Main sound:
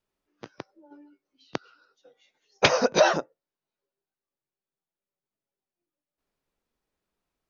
cough